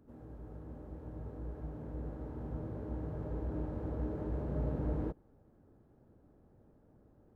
About one and a half minute of beautiful soundescapism created with Etheric Fields v 1.1 from 2MGT. Enjoy!
Electronic, Ambient, Drone